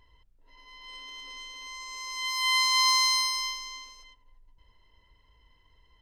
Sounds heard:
bowed string instrument, musical instrument, music